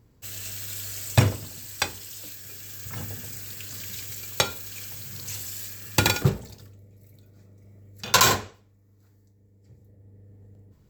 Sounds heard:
cutlery dishes, running water